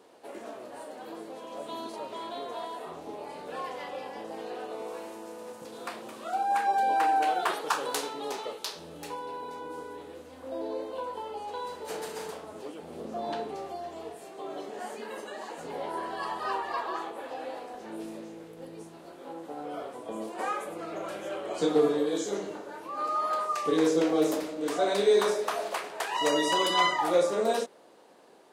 pub Vegas3
Atmosphere in the beer restaurant "Vegas" in the Omsk, West Siberia, Russia.
People drink and chatting and having fun, clinking glasses, dishes...
Musical show starts. Guitar plays "Murka" and vocalist presents the group "Western S" and begins rock'n'roll.
Recorded: 2012-11-16.
AB-stereo
2012, beer, beer-restaurant, chat, clinking, clinking-glasses, dishes, drink, drunk, fun, glass, guitar, music, noise, Omsk, people, pub, restaurant, rock-n-roll, Russia, song, Vegas, West-Siberia